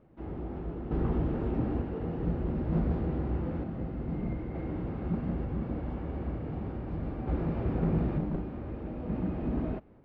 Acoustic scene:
subway